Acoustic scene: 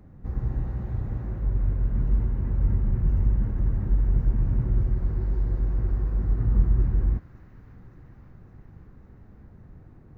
car